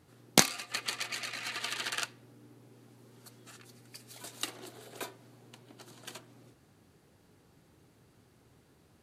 various sounds of different kinds of lids being dropped onto a faux wood countertop; towards the end you can hear a couple times where the glass sugar dispensers clinked together.